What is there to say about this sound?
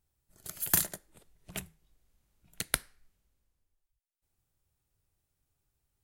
The sound of an folder.
case, file, folders, paper, folder, office, binder